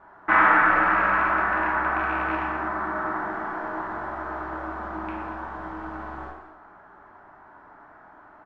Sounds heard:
gong, percussion, musical instrument, music